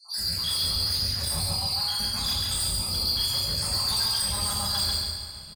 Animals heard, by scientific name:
Gryllus campestris